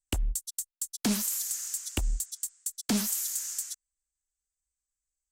Dubstep Break
This is a beat I made using a custom bassdrum synth and then taking one of my snares and super saturating it but avoiding clipping. The idea was a brick of 200hz at 0db that start from sine and goes all the way to square in an attempt to kind of "cheat" dynamics. This sounds very dull alone but very punchy with some bass and synths going on. Give it a try!
break, sample